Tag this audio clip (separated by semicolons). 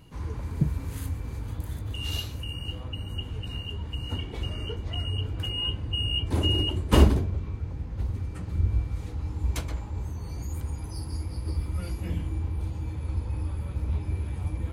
doors-closing; doors-opening; field-recording; passengers; Tram